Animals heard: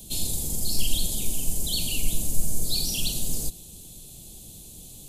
Ovenbird, Red Squirrel, Red-eyed Vireo